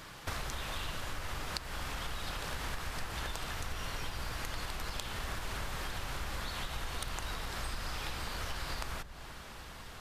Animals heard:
Black-throated Blue Warbler, Red-eyed Vireo